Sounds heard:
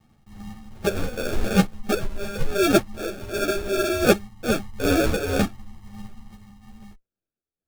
human voice